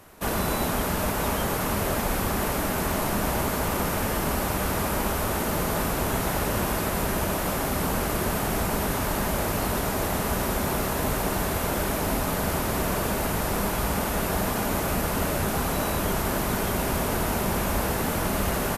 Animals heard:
White-crowned Sparrow, unidentified bird